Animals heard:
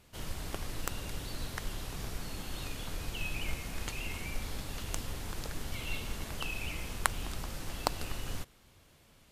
American Robin, Black-throated Green Warbler, Red-eyed Vireo